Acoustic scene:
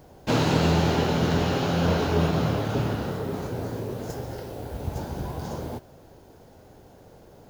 residential area